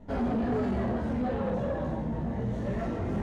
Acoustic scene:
crowded indoor